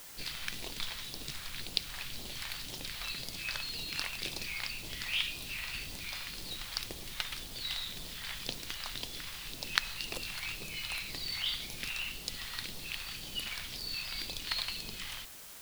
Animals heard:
Apapane, Iiwi, Red-billed Leiothrix